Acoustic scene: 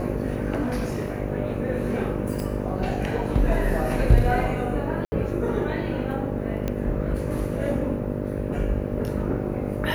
cafe